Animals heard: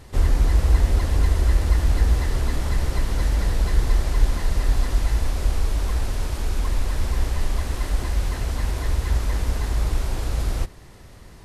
Pileated Woodpecker